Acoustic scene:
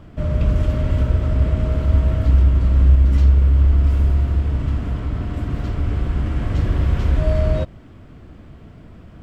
bus